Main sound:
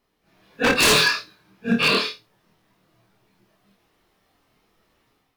sneeze